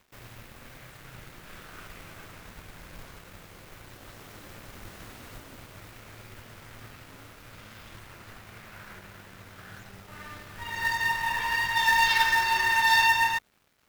Barn Noise
Strange noise that emanated from a barn that was being built on the Somerset/Wiltshire border. Possibly created by the machine laying the flooring. Also wind, some distant traffic, birdsong.